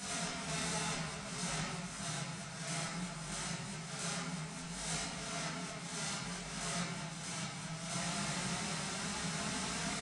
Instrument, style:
drum kit, rock